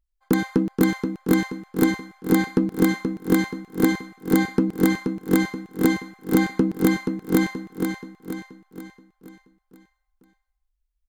sonido agudo de base